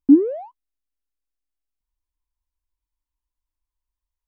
Cartoon jump
Jumping sound for a cartoon or a video game. Made in Serum for the animated short "Or was it a dream?" which you can see here if you wish to hear the sound in its original context.
If you use the sound in a somewhat interesting project, leave a link below :)